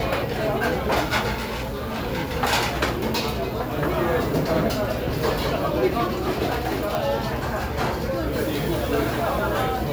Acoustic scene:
restaurant